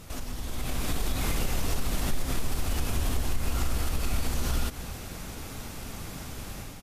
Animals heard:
American Crow